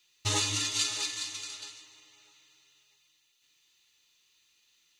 Log Stab
Tweaked percussion and cymbal sounds combined with synths and effects.
Chord, Oneshot, Percussion, Short, Stab